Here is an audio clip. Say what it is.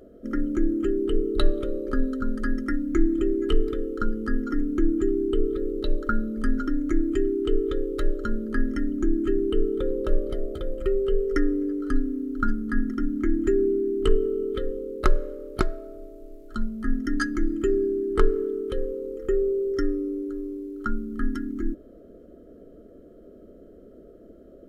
Kalimba wooden
acoustic, wooden